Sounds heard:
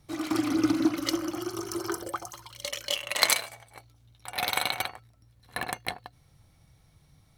liquid